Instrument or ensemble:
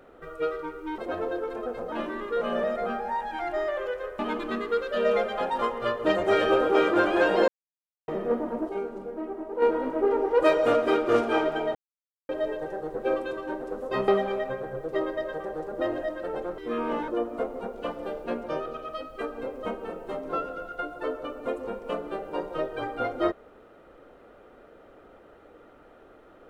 wind octet